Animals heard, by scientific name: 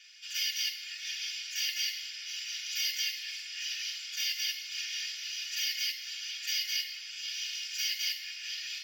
Pterophylla camellifolia